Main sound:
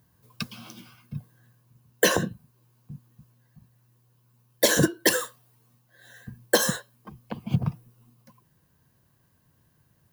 cough